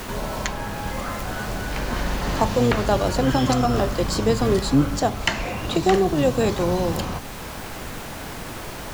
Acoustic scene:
restaurant